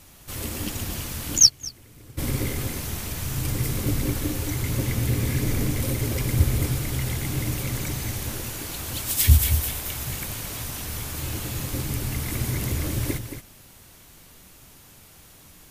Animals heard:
Western Yellow Wagtail